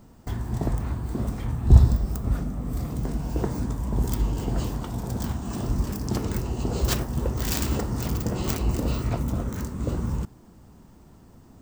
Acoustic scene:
residential area